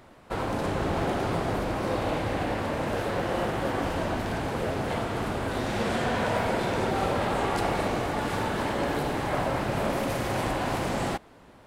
Helsinki railway station hall echo, distant chatter and faint announcements
Sound of the Helsinki railway station on a autumn day. People passing and distant announcements. Recorded with Tascam DR-40.
chatter, field-recording, finnish, helsinki, people, railway-station, trolley, walking